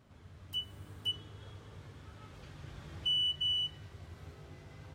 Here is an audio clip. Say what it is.
Sound of air pump at a gas station
Sound of an air pump at a gas station (often known as a petrol bunk or a petrol pump locally) in Bengaluru, Karnataka state, India in a winter evening.
air-pump, Bengaluru, bengaluruconfinementsoundscape, gas-station, India, Karnataka